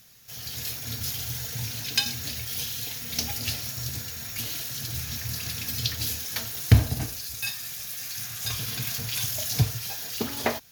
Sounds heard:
cutlery dishes, running water